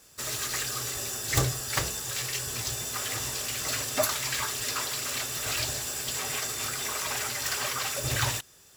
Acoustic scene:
kitchen